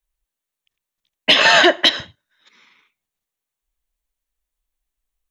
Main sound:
cough